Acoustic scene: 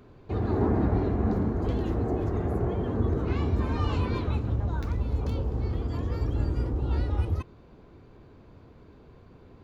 residential area